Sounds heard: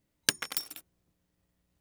shatter, glass